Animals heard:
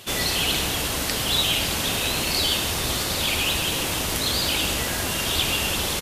Eastern Wood pewee, Red-eyed Vireo, Wood Thrush